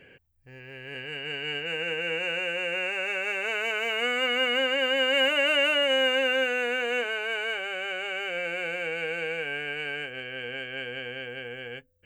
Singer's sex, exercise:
male, scales